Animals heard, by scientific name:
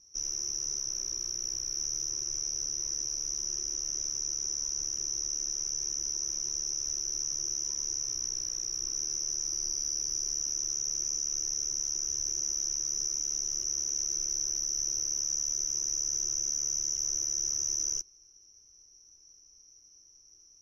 Eunemobius carolinus